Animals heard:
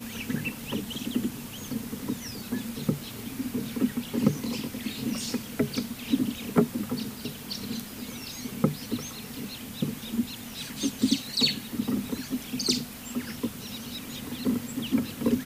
Rüppell's Starling